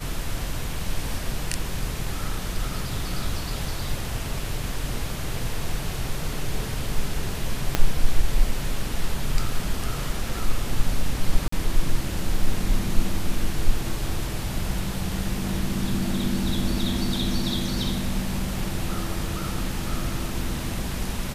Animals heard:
American Crow, Ovenbird